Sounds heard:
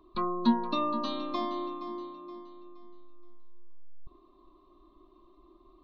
guitar, plucked string instrument, musical instrument, music